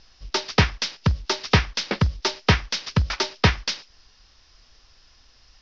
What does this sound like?
Funky House 2 126
A drum loop in the style of funky house at 126 beats per minute.
BPM, house, 126, drum, loop, 126BPM